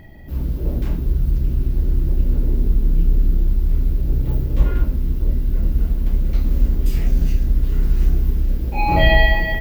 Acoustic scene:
elevator